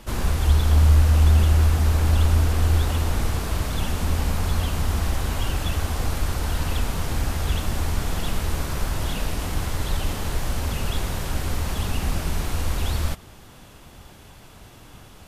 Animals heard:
Red-eyed Vireo